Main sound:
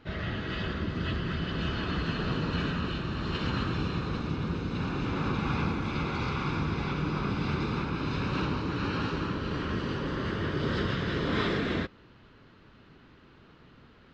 airplane